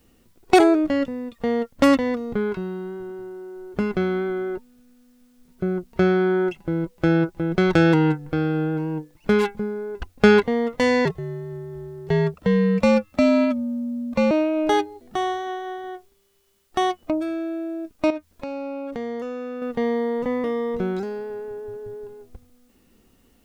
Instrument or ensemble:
acoustic guitar